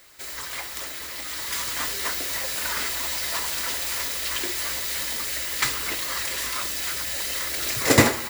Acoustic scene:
kitchen